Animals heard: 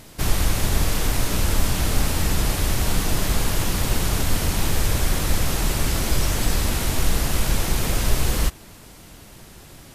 Golden-crowned Kinglet, Magnolia Warbler